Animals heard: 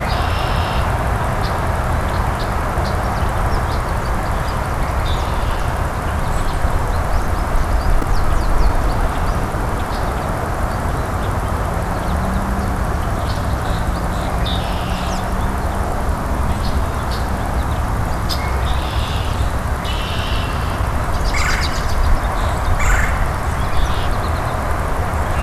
American Goldfinch, American Robin, Common Grackle, Red-bellied Woodpecker, Red-winged Blackbird, unidentified bird